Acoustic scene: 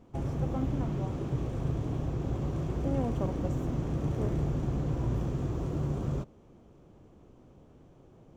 subway